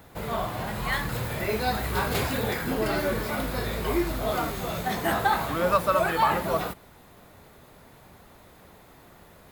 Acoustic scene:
restaurant